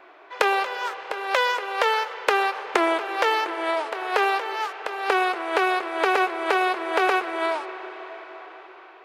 Cloudy Fart Melody
The cloudy melody was made from recorded real fart just for fun.
Enjoy!
atmospheric, farting, sound, sound-effect